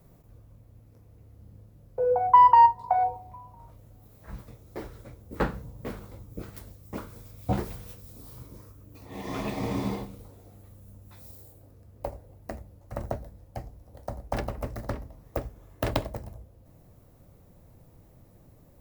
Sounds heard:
footsteps, keyboard typing, phone ringing